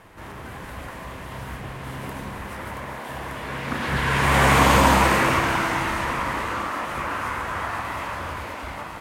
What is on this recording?
Car Drive By Fast
A sample of a car driving by in the late evening on a wet road. Captured with a Zoom H5 recorder and a standard LR small diaphragm condenser microphone, normalized.